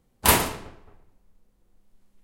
Queneau Claque
coup en metal compact
close, metal